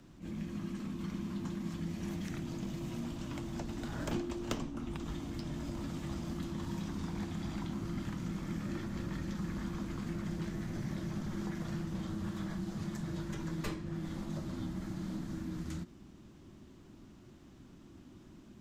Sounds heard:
light switch, microwave, window open close